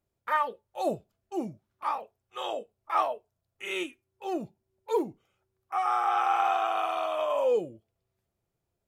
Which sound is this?
Ooooh Owww mixdown
Just did a video where a man was rolling down a hill hitting rocks and bumps along the way.
I recorded this in my audio studio with a simple large diaphragm condenser mic dry. It's supposed to sound a bit corny!
Oooh, Male, Owww, no, owwww